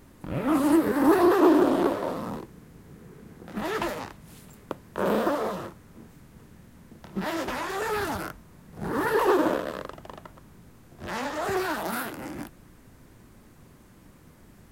Sounds of the zippers of a violin case. Recorded with a Zoom H4n portable recorder.